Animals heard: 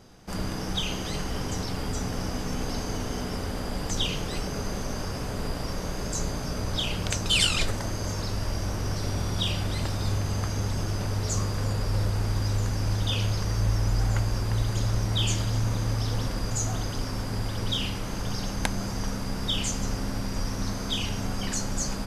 Boat-billed Flycatcher, Rufous-capped Warbler